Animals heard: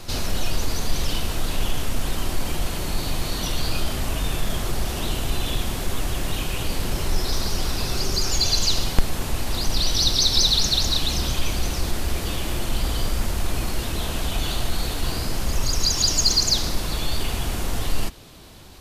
Black-throated Blue Warbler, Blue Jay, Chestnut-sided Warbler, Red-eyed Vireo